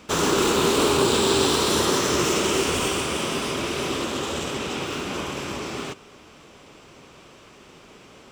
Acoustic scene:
street